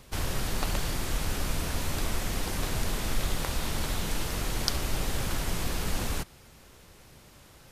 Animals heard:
Black-throated Green Warbler, Ovenbird